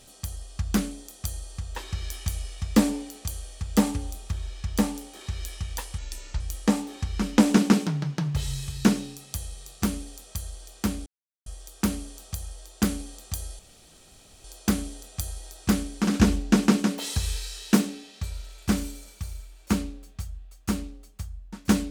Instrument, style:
drum kit, rock